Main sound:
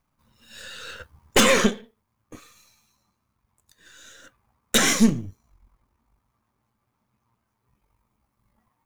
sneeze